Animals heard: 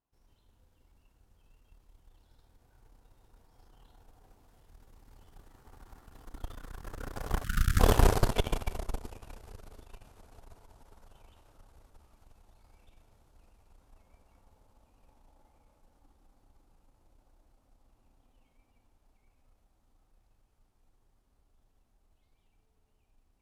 American Crow, American Robin, Black-capped Chickadee, Red-eyed Vireo